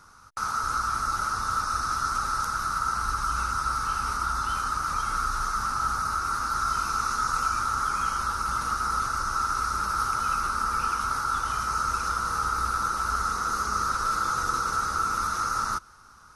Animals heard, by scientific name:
Magicicada septendecim